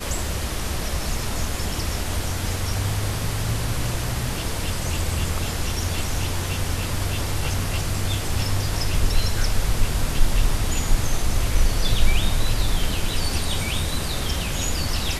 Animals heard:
Rufous-breasted Wren